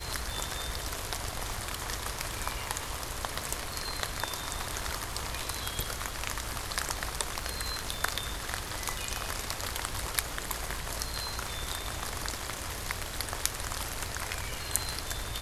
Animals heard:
Black-capped Chickadee, Wood Thrush